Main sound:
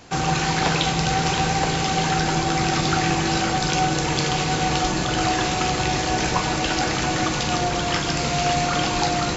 pump